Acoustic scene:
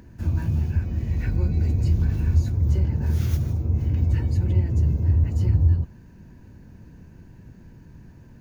car